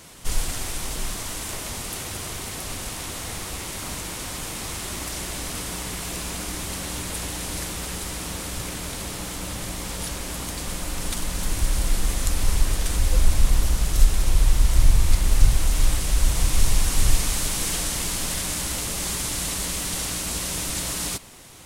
Dry Leafy Gusts
Gentle gusts of wind playing through a yew tree and surrounding dry oak leaves. This is a low-tech mono recording using an electret mike plugged into a laptop. Still, the dry leaves and twigs have chime-like charm.
ambiance, field-recording, leaves, loopable, tree, twigs, wind